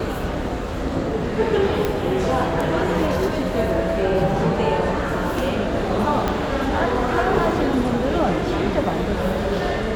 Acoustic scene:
crowded indoor